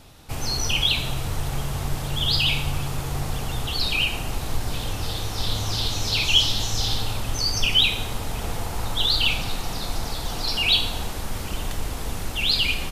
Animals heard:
Ovenbird, Red-eyed Vireo